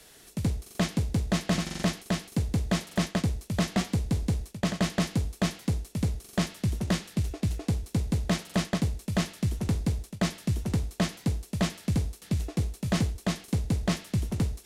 Chopped up breakbeat 172BPM
breakbeat, samples, edit